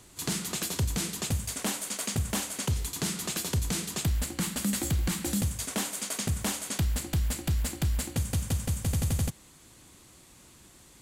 Yewbic Loop 175 BPM 8 BARS
bpm, kick, glitch, house, snare, dubstep